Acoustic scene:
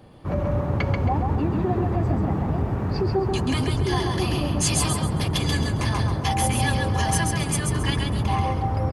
car